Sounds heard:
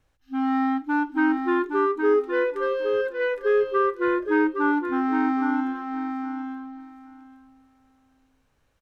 wind instrument and woodwind instrument, musical instrument, music